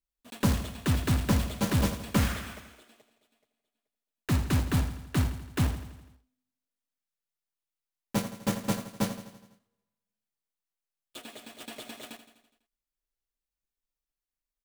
Drum Loop 140 BPM
I was bored and made this loop on FL Studio (jumpscare warning at the end).
Stems in order: kick, snare, shaker, transition, unlayered loop and the original sound that i made the unlayered loop from (some motor sound that i recorded).
For anyone that might wanna recreate the unlayered loop, i made it using EQ, some Valhalla Delay preset called Magenta, Gross Beat plugin (Chaos 4/Drum Loop), a plugin called "Pancz" by Oversampled (Add Punch & Flavour preset), Gross Beat again (Complex 10/Drum Loop) and little bit of bitcrush using FX(Effector FX Module).
Original motor sound that i used for making this